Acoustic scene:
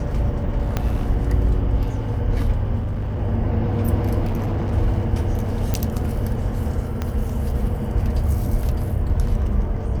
car